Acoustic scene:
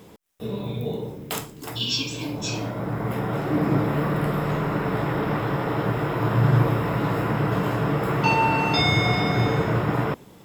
elevator